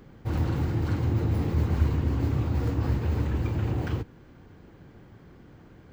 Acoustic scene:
bus